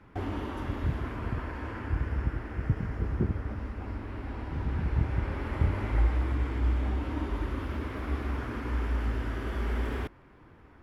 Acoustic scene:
street